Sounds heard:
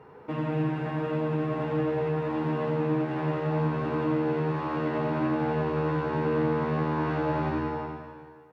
musical instrument, music